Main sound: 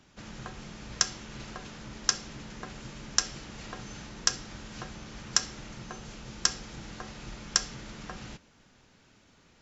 valve